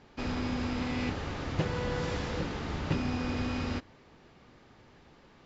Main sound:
slide rail